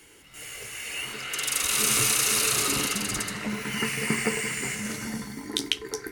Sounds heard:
hiss